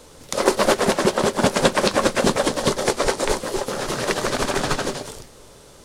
Packing Peanuts Box Closed
Shaking a small box full of packing peanuts, closed.
box, styrofoam-peanuts, peanuts, shaking